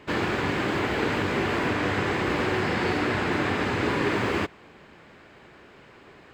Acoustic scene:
subway station